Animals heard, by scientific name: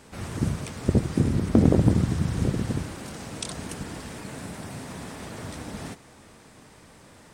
Yoyetta celis